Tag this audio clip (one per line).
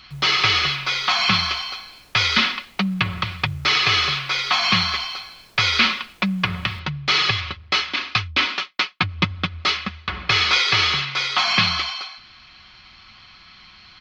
4
75bpm
drumloop